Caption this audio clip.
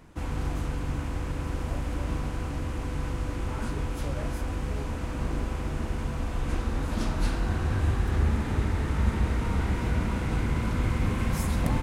110801-cross the elba river by ferry
01.08.11: the second day of my research on truck drivers culture. the start the ferry on the Elba river (from Glückstadt to Wischhafen). Recording made inside the truck cab. Sounds of the ferry's engine, some talks, comments.
field-recording, people, voices